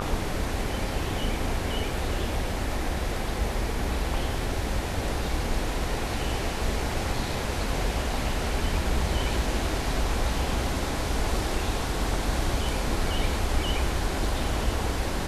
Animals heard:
American Robin, Red-eyed Vireo